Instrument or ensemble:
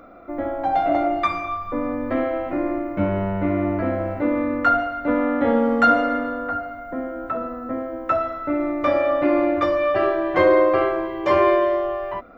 solo piano